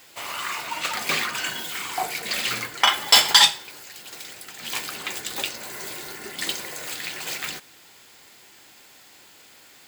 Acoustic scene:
kitchen